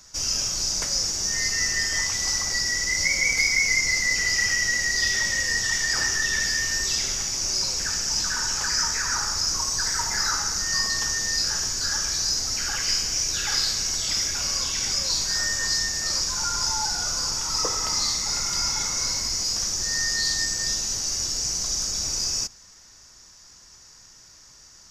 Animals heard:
Buff-breasted Wren, Cinereous Tinamou, Gilded Barbet, Mealy Parrot, Pale-vented Pigeon, Plumbeous Antbird, Rufous-fronted Antthrush, Thrush-like Wren, unidentified bird